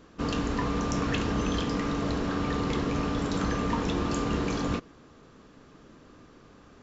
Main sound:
pump